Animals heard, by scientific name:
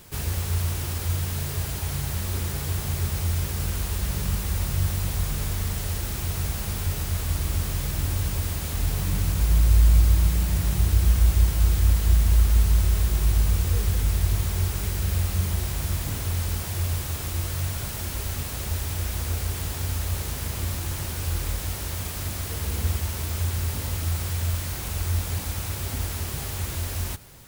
Chorthippus brunneus